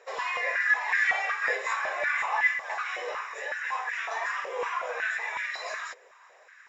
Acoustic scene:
crowded indoor